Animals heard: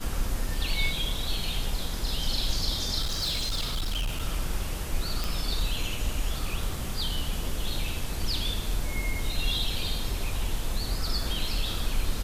Black-throated Blue Warbler, Eastern Wood pewee, Hermit Thrush, Ovenbird, Red-eyed Vireo